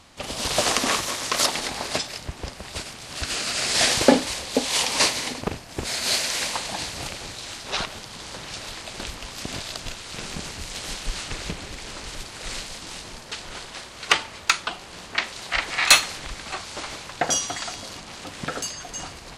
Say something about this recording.
Taking out the trash with the DS-40 recording.
field-recording, garbage, trash